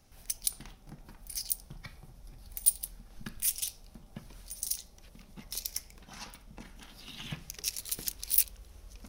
picking up coins
picking up seven quarters from off of a wooden floor.
coins, currency